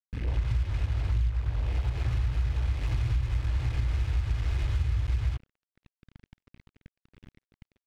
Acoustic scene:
subway